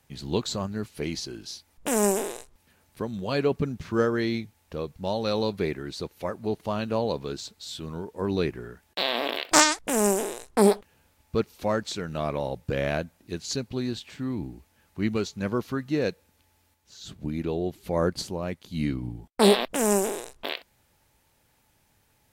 Poem with farts
Poem about farts with effects from
fart, farts, male, voice, voice-over